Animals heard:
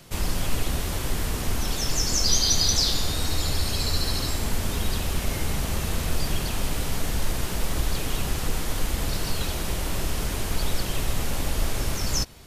Blackburnian Warbler, Chestnut-sided Warbler, Dark-eyed Junco, Eastern Wood pewee, Red-eyed Vireo